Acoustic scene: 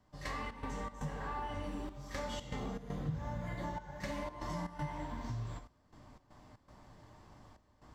cafe